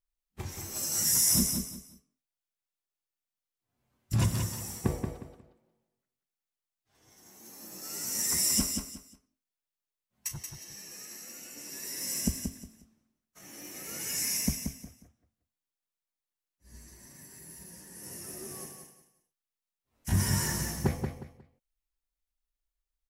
Sounds of a height adjustable chair Recorded and edited in Protools + Roland Quad Capture + AKG CK93 mic.
00:00- Original sounds
00:19- Same sounds but expanded with elastic audio (protools)